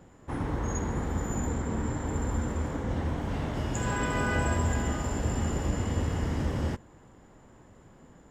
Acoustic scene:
residential area